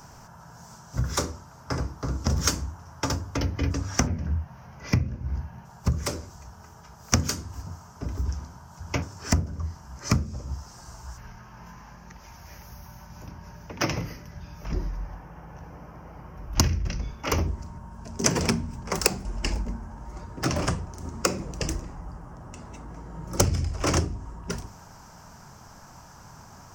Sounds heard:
wardrobe drawer open close, window open close